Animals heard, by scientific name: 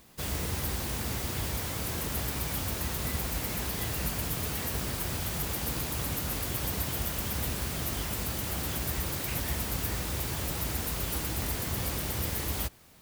Tettigettalna argentata